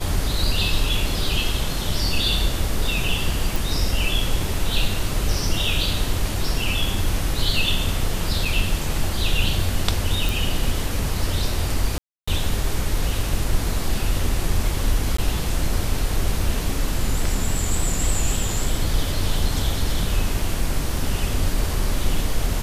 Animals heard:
Black-and-white Warbler, Ovenbird, Red-eyed Vireo